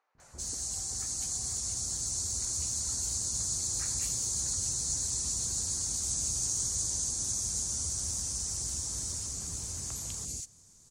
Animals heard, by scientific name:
Neotibicen linnei